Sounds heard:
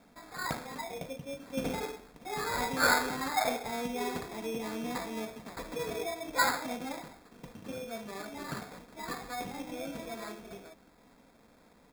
chatter, human group actions